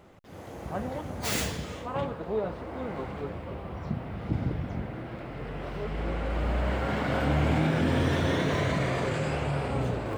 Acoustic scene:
street